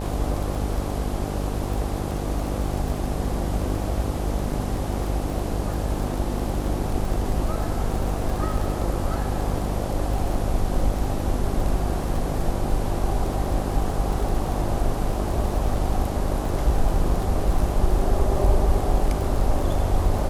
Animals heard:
Canada Goose